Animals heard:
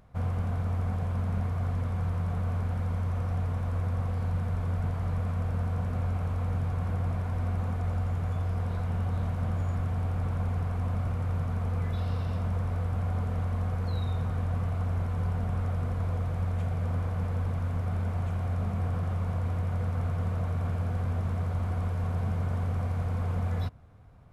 Red-winged Blackbird, Song Sparrow